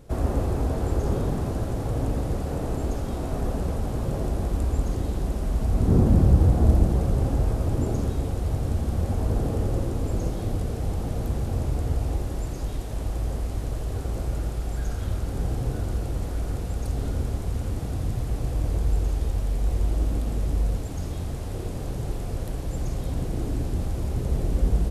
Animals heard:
American Crow, Black-capped Chickadee, unidentified bird